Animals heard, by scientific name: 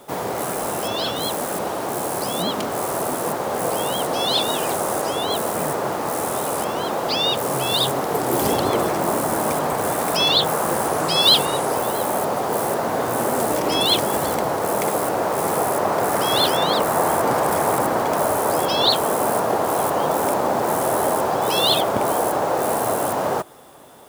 Ctenodecticus ramburi